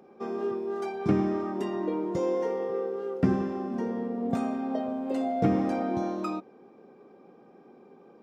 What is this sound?
‘Dry Grassland’ - music loop
I created this short mp4 loop on GarageBand. It has a slow plodding rhythm and an ethnic vibe. Although it has a start and finish it plays well as a loop.